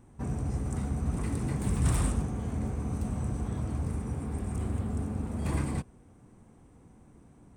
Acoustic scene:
bus